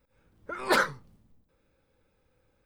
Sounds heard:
sneeze, respiratory sounds